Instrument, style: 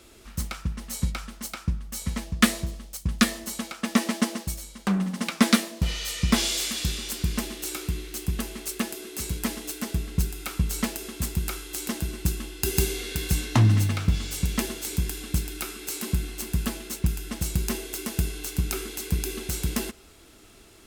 drum kit, jazz